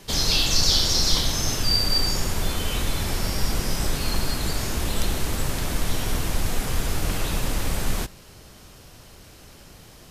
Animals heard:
American Robin, Black-throated Green Warbler, Hermit Thrush, Ovenbird, Red-eyed Vireo